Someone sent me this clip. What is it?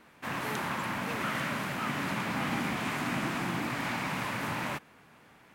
Park Zeist birds children walla october 2010
Zoom H4n X/Y stereo field-recording in Zeist, the Netherlands. General ambiance of park, residential.
atmosphere, walla, soundscape, background, ambient, netherlands, birds, background-sound, field-recording, atmos, ambiance, atmo, general-noise, park, zeist, ambience, children, dutch, holland